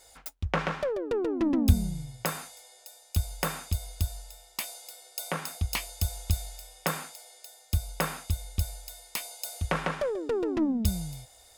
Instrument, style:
drum kit, rock